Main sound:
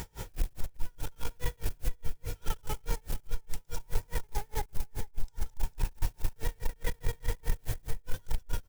mosquito